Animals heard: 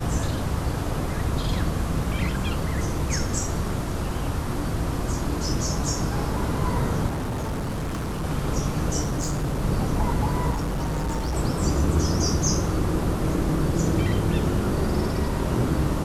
Crimson-fronted Parakeet, Rufous-capped Warbler